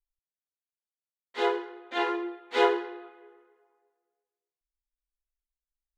3 short hits with strings. Think this will be perfect in a scary movie a' la Hitchcock :) Made it in GarageBand for something called Victors Crypt.